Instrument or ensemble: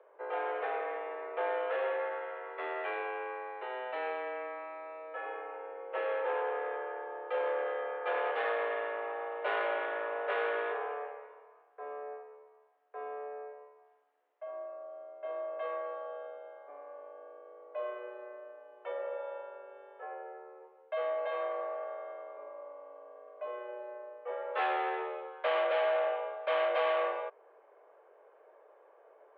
solo piano